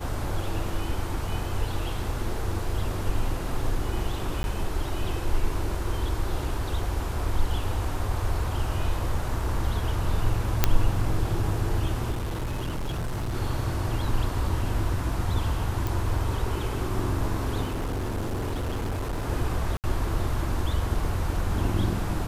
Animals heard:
Black-throated Green Warbler, Red-breasted Nuthatch, Red-eyed Vireo